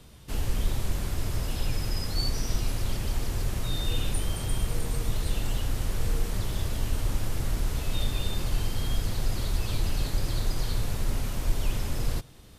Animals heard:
Black-capped Chickadee, Black-throated Green Warbler, Nashville Warbler, Ovenbird, Red-eyed Vireo, Unknown